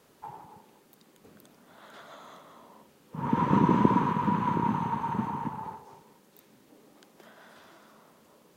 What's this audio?
MySounds GWAEtoy Blowing
field, TCR